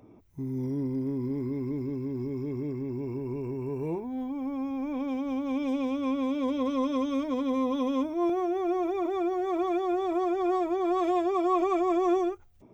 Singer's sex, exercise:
male, long tones